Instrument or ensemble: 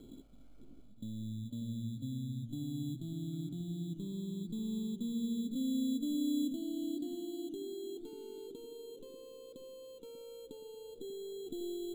electric guitar